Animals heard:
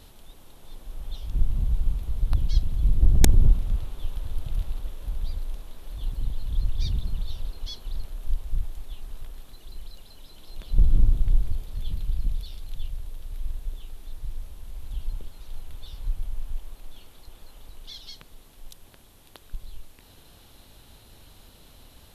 Hawaii Amakihi